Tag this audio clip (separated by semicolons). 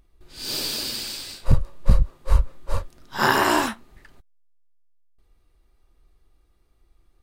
cleaning; dental; hygiene; water